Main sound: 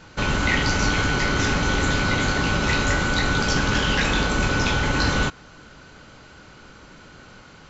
pump